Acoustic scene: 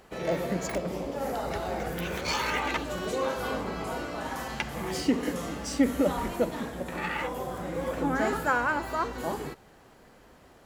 cafe